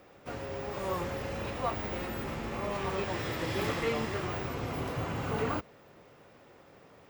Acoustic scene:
bus